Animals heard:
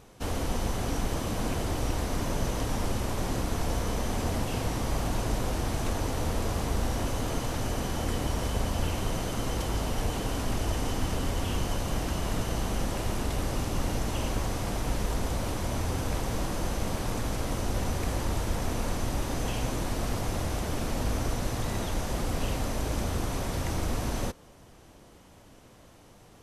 Boat-billed Flycatcher